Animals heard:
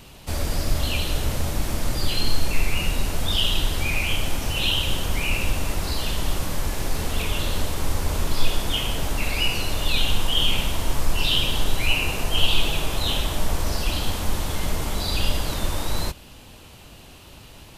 Eastern Wood pewee, Red-eyed Vireo, Scarlet Tanager